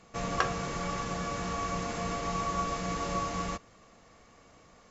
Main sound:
valve